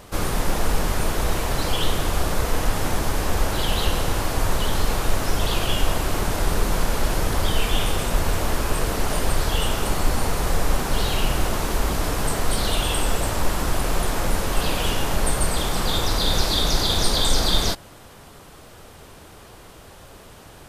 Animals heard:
Eastern Chipmunk, Ovenbird, Red-eyed Vireo